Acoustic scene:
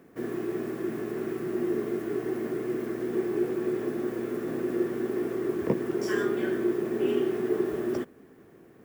subway